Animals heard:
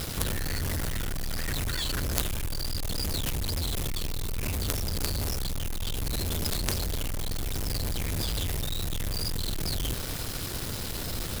Erckel's Francolin, Eurasian Skylark, Hawaii Amakihi